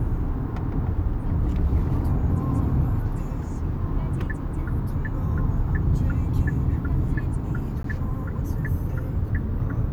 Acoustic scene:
car